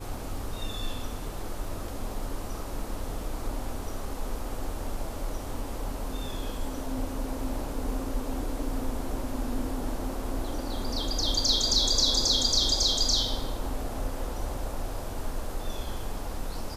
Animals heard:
Blue Jay, Common Yellowthroat, Ovenbird